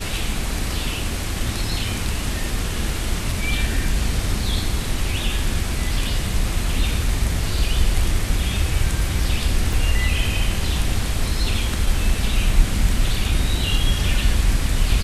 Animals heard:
Red-eyed Vireo, Wood Thrush